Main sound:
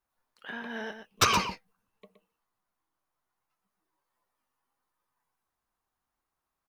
sneeze